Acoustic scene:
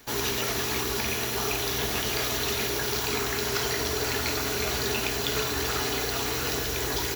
restroom